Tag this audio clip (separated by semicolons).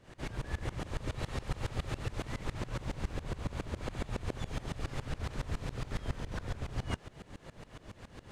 maidens-tower; ship; horn; istanbul; turkey; bosphorus; geo-ip